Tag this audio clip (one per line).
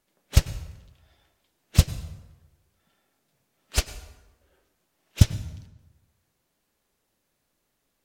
Hard
Slash
Fight
Fighting
Leg
Whoosh
Move
Hit
Fly-by
Punch
Attack
Swing